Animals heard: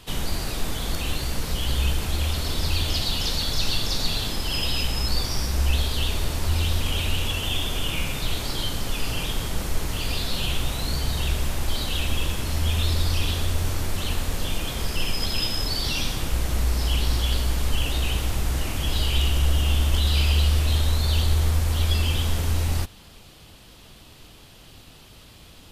Black-throated Green Warbler, Eastern Wood pewee, Ovenbird, Red-eyed Vireo, Scarlet Tanager